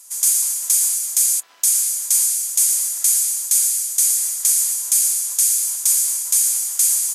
Created With:
Novation Circuit (Drums Only)
February 2019